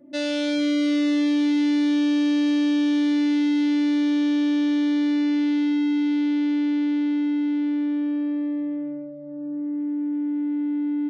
Dist sng D 4th str 12th frt Hrm
D (4th) string, 12th fret harmonic.
single, distorted, strings, guitar, distortion, single-notes, guitar-notes, distorted-guitar